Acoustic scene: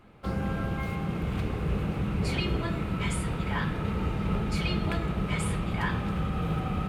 subway